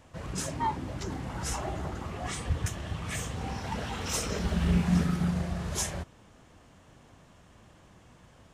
Registro de paisaje sonoro para el proyecto SIAS UAN en la ciudad de Palmira.
registro realizado como Toma No 06-ambiente 1 parque de los bomberos.
Registro realizado por Juan Carlos Floyd Llanos con un Iphone 6 entre las 11:30 am y 12:00m el dia 21 de noviembre de 2.019
06-ambiente, 1, No, Of, Paisaje, Palmira, Proyect, SIAS, Sonoro, Sounds, Soundscape, Toma